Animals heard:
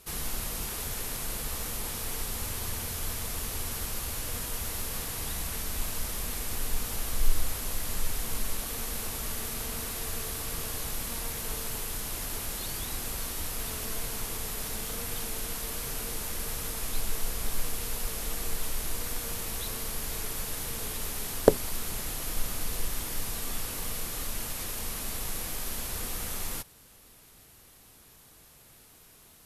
Hawaii Amakihi, House Finch